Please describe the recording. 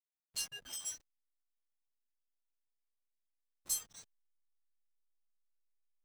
42 Wrench on concrete floor, indoor. 5 impacts
Dropping a 42 wrench on a concrete floor.
RAW file
Recorder: Zoom H6 with XY capsuel